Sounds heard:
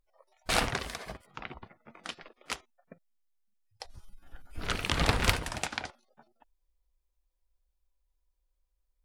crumpling and crinkling